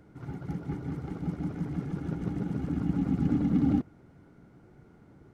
Rolling Tub 01 - Closed
1. Roll a small plastic tub (don't let it run, let it swing in its place)
2. Hit record
Here you go :)
This one with open side down